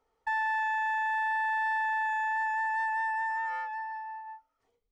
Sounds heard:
wind instrument and woodwind instrument, musical instrument, music